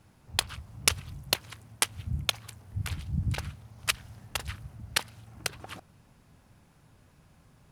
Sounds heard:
walk and footsteps